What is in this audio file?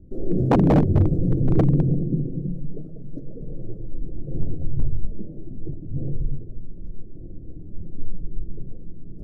Sea-waves splash gully-090714
Recording of waves in gully. Tascam DR-100
coast, shore, field-recording, monster, sea, gully, gargle, waves